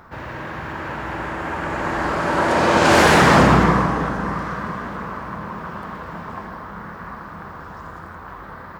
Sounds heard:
car passing by, car, motor vehicle (road), vehicle